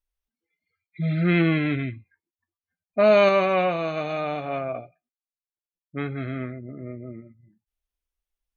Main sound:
sigh